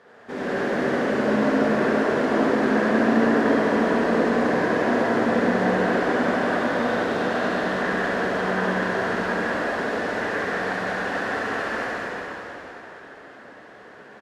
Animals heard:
Blue Jay, Ovenbird